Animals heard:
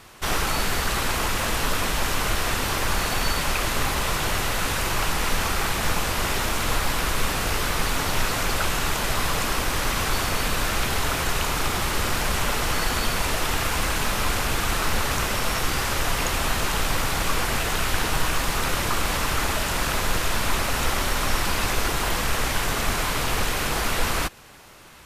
Black-throated Green Warbler